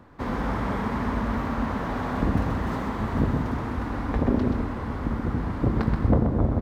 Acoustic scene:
street